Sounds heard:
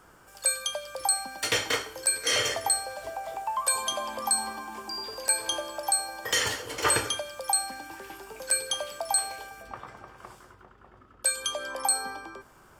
cutlery dishes, phone ringing, running water